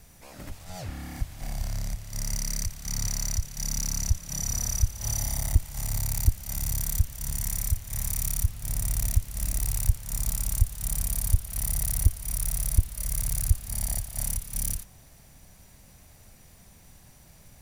Rhythmical interference generated from a No-Input Mixer
Feedback, Interference, Loop, Mixer, No-Input